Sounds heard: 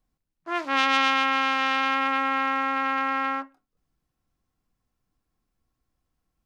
trumpet, brass instrument, musical instrument, music